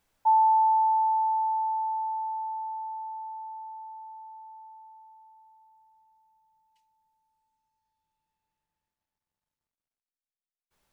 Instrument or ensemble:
vibraphone